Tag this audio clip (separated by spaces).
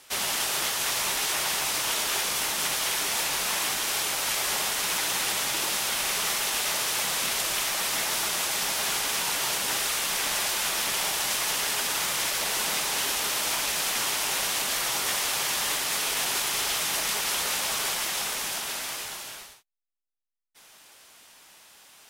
sharp-waterfall field-recording water small-waterfall